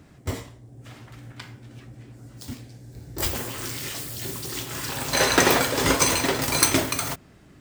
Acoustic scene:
kitchen